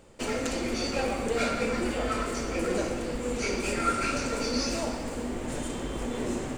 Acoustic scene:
subway station